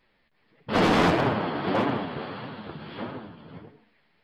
An artificial thunder I recorded for one of my projects. I blew my microphone to make this effect and pitched it a bit lower and added a slight reverb in Audacity.
Coincidentally, this is actually recorded on a rainy day. XD
mouth, sfx, sound, rumble, effect, artificial, thunder